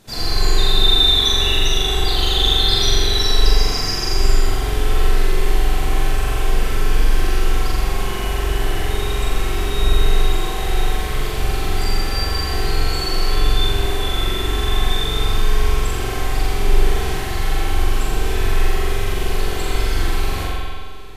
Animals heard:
Blue Jay, Magnolia Warbler, Northern Parula, White-throated Sparrow, Winter Wren